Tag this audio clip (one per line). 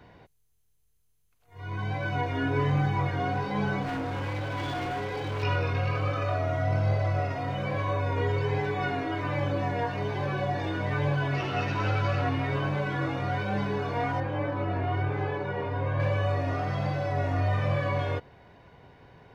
alarm
imaginary
scifi
siren
synthetic